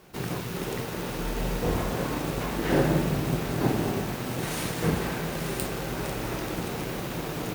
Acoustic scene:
elevator